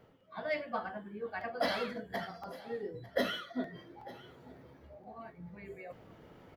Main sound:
cough